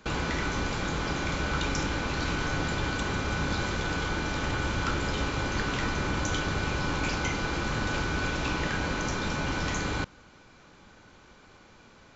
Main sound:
pump